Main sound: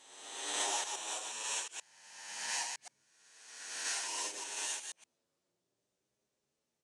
sniff